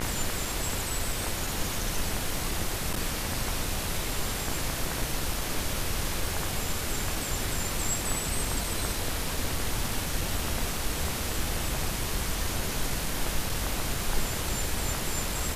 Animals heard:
Golden-crowned Kinglet